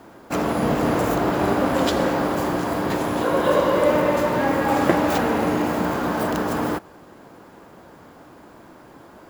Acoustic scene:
subway station